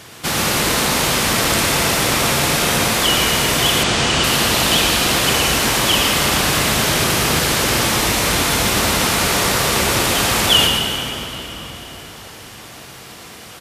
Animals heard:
American Robin